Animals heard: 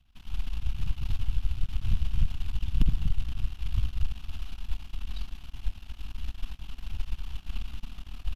Hawaii Amakihi